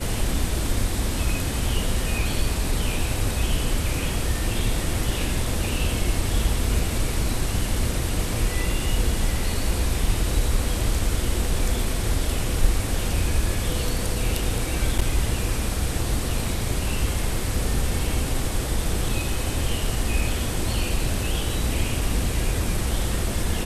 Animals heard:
Scarlet Tanager, unidentified bird